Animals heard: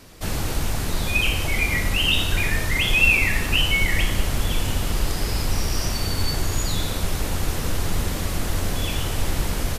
Black-throated Green Warbler, Blue-headed Vireo, Rose-breasted Grosbeak